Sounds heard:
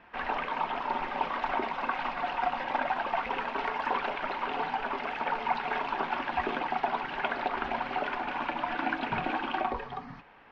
toilet flush, domestic sounds and home sounds